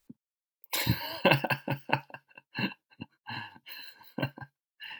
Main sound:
laughter